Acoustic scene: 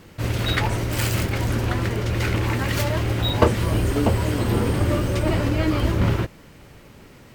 bus